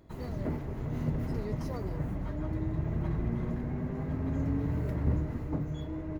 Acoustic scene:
bus